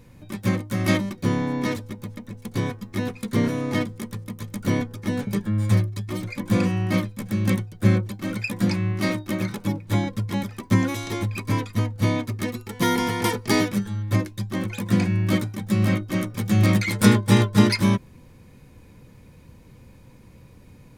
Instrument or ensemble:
acoustic guitar